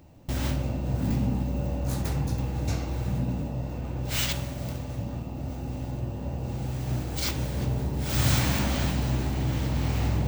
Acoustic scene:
elevator